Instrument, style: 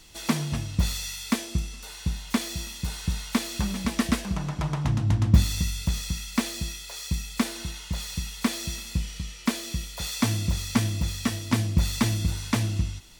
drum kit, rock